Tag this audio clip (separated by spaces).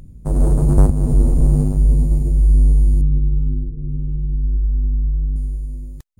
parts remix